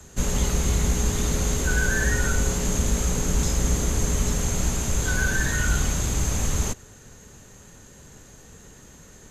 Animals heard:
Long-tailed Manakin